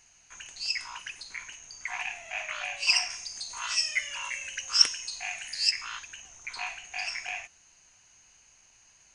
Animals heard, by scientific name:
Boana raniceps, Dendropsophus minutus, Dendropsophus nanus, Leptodactylus podicipinus, Physalaemus albonotatus, Physalaemus cuvieri, Scinax fuscovarius